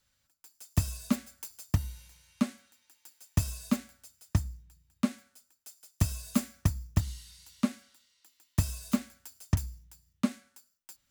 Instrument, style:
drum kit, hiphop